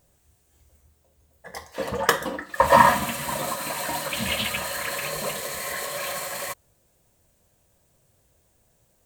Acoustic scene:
restroom